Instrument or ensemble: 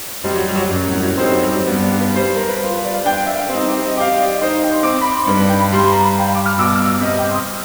solo piano